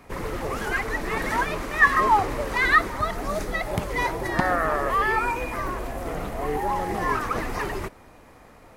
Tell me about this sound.
Strandbad - im Wasser - Sommertag - Parsteiner See - 201107
Recorded summer 2011 in a lake called "Parsteiner See" - Germany, region Brandenburg, near the village Parstein.
atmosphere, summerday